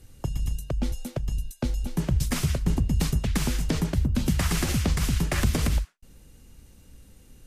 hip hop 8
sample sound loops
beat, dance, disko, Dj, hip, hop, lied, loop, rap, RB, sample, song, sound